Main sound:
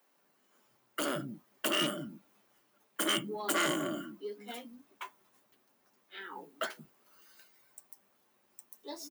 cough